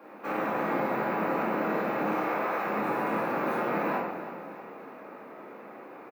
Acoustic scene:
elevator